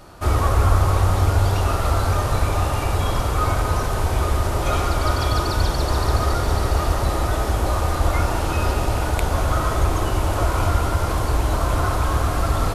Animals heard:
Swamp Sparrow, Wood Thrush